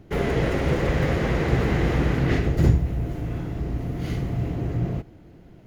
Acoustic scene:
subway